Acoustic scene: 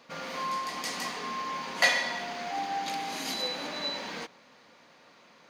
cafe